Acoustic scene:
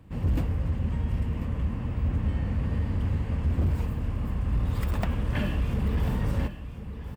bus